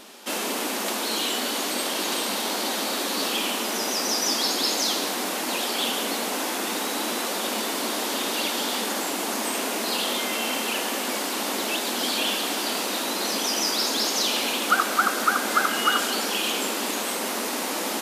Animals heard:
American Crow, Blackburnian Warbler, Chestnut-sided Warbler, Eastern Wood pewee, Ovenbird, Red-eyed Vireo, Wood Thrush